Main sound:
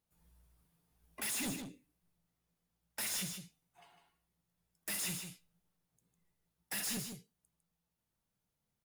sneeze